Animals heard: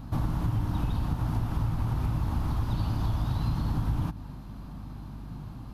Red-eyed Vireo